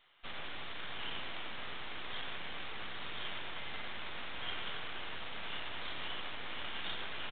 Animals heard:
Hermit Thrush, Red-eyed Vireo